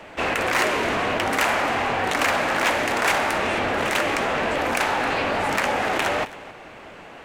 11 setembre 2021 in inde independencia 1